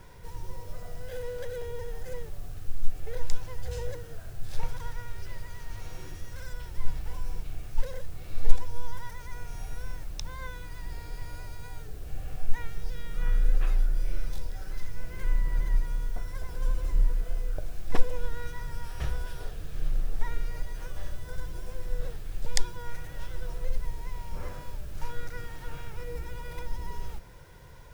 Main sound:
mosquito